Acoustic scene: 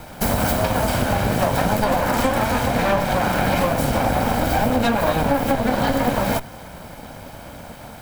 crowded indoor